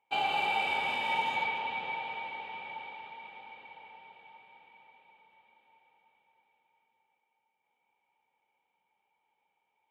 1. of 4 Monster Screams (Dry and with Reverb)
Monster Scream 1 WET
Atmosphere, Creature, Creepy, Eerie, Effect, Fantasy, Film, Game, Growl, High, Horror, Huge, Monster, Movie, Mystery, pitch, Reverb, Roar, Scary, Sci-Fi, Scream, Sound, Sounddesign, Sound-Design, Spooky, Strange, wet